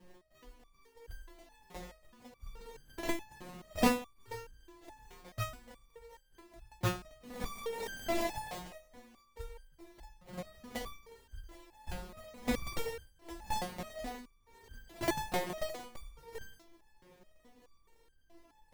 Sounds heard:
footsteps, phone ringing, wardrobe drawer open close